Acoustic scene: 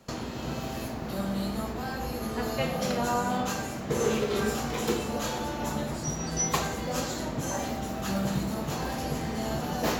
cafe